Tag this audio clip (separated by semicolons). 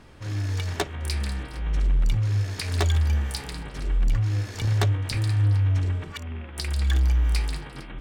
atm; bottle; drum; modem; sampled; techno